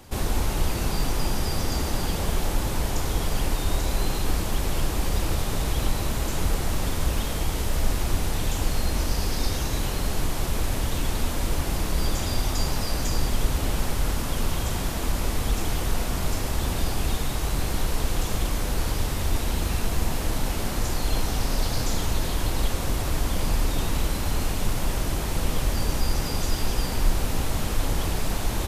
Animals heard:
Black-throated Blue Warbler, Eastern Wood pewee, Ovenbird, Yellow-rumped Warbler